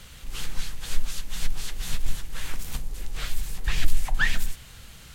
9 polishing the captains telescope
Pansk, Czech, Panska, CZ